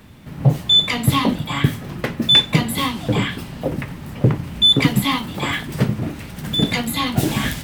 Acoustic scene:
bus